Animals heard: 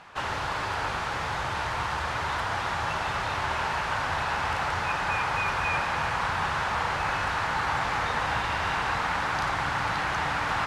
Tufted Titmouse